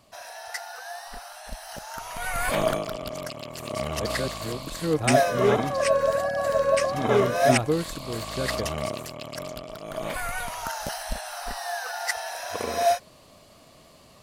A short audio palindrome: The files sounds exactly the same when played in reverse.